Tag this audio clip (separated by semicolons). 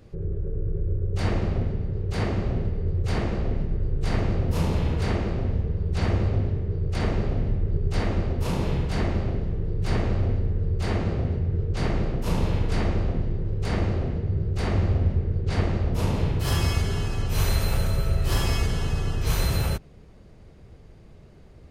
horror; fearful; God; evil; Impending-doom; devil; demon; scary; sinister; phantom; Sacrifice; hell; nightmare; fear; Thriller; Halloween; haunted